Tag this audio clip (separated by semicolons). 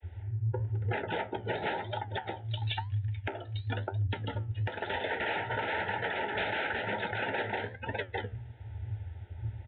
metallic; silverware